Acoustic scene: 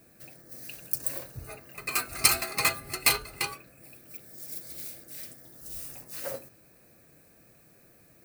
kitchen